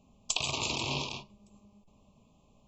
Rolling lots of dice (D&D)
Rolling a whole bunch of dice, as though in a game of Dungeons & Dragons.
Created for the visual novel, "My Poison Summer."
rolling, DM, role-play, dice, D20, play, DND, player, rolls, roll, RPG, dungeons-and-dragons, die, roleplay